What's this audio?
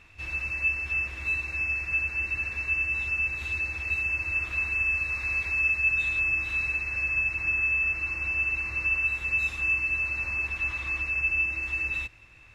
This time: The beautiful sounds of HOME office life.
The power company showed up in the front yard of one of our work-from-home employees, to trim back the trees growing near the power lines. For them to accomplish their work, it was apparently necessary that no one else in the neighborhood accomplish any work - hence they enabled this brain-jammer signal.
At least the blue jays understood our feelings (heard in background).